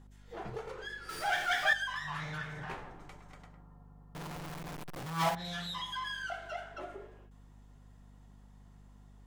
Opening and closing a creaky oven door. Recorded with AT4021 mics into a modified Marantz PMD661.